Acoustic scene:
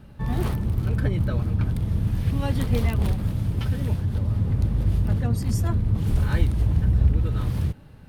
car